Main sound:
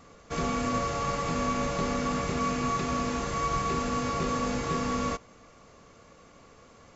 slide rail